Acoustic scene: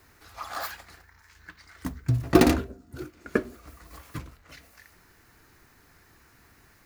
kitchen